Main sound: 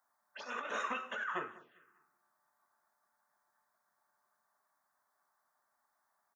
cough